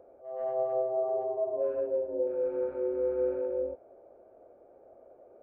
Dark Plasma
A sample of ceramic bowl played through Grain sample manipulator